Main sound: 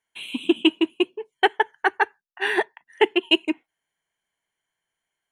laughter